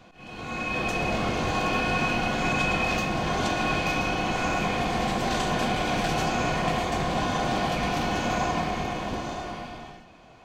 Sound produced when folding a projector screen
This sound was recorded at the Campus of Poblenou of the Pompeu Fabra University, in the area of Tallers in the Classroom number 54.030. It was recorded between 14:00-14:20 with a Zoom H2 recorder. The sound consist in a noisy tonal signal of the screen mechanism being folded.
folding, campus-upf, classroom